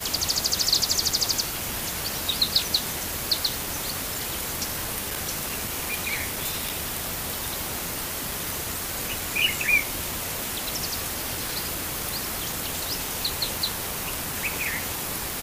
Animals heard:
Common Bulbul, Scarlet-chested Sunbird